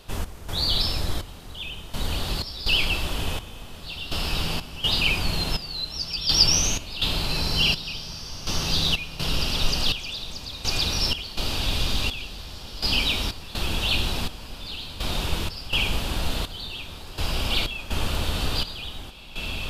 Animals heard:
Black-throated Blue Warbler, Black-throated Green Warbler, Ovenbird, Red-eyed Vireo, Rose-breasted Grosbeak